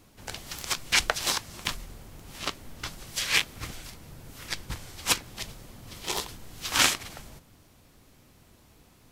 paving 03b slippers shuffle tap
Shuffling on pavement tiles: slippers. Recorded with a ZOOM H2 in a basement of a house: a wooden container filled with earth onto which three larger paving slabs were placed. Normalized with Audacity.
steps, footstep, step